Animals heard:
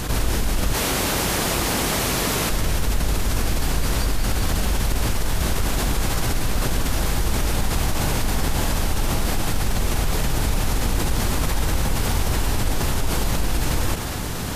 Yellow-rumped Warbler